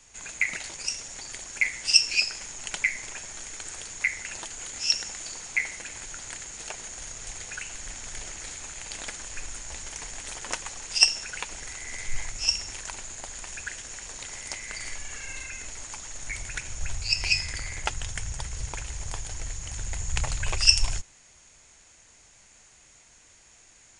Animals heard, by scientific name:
Dendropsophus minutus, Leptodactylus podicipinus, Physalaemus albonotatus, Pithecopus azureus